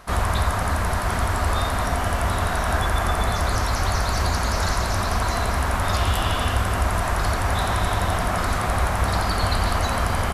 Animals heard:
Red-winged Blackbird, Song Sparrow, Swamp Sparrow